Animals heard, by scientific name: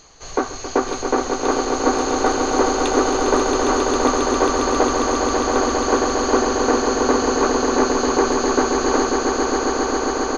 Adenomera marmorata, Boana faber